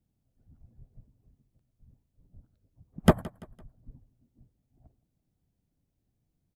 Store Tossing Down Small Box1
ambience, can, checkout, clink, clunk, cooling, crinkle, food, produce, store